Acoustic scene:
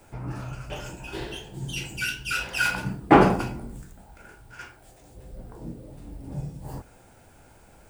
elevator